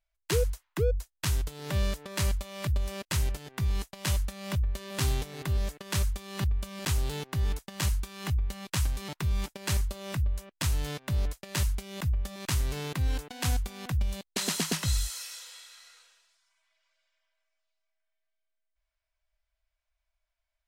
Intro theme for Jace Atkins.
Intro, funny, heroic, silly, superhero, theme